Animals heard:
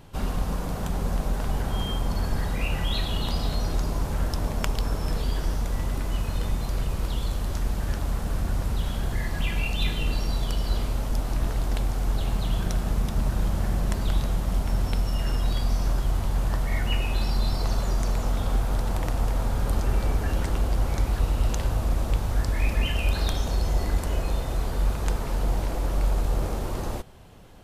Black-throated Green Warbler, Blue-headed Vireo, Hermit Thrush, Red-winged Blackbird, Swainson's Thrush